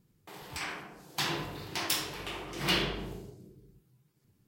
Locking metal door.
lock-door, locking-door, metal-door